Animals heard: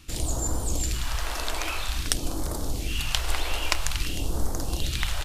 American Robin, Blackburnian Warbler, Great Crested Flycatcher, Red-eyed Vireo